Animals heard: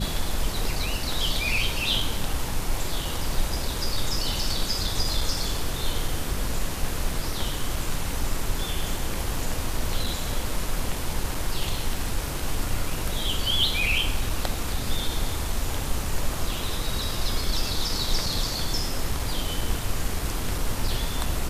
Blue-headed Vireo, Ovenbird, Scarlet Tanager